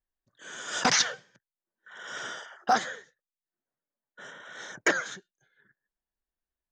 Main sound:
sneeze